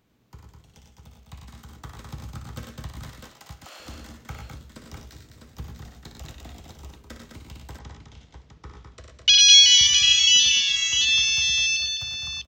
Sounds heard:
keyboard typing, phone ringing